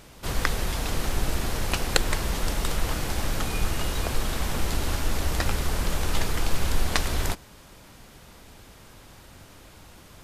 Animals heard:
Hermit Thrush